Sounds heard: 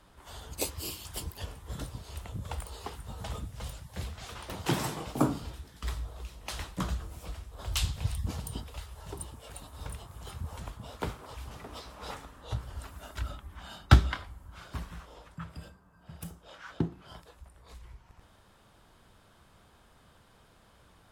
footsteps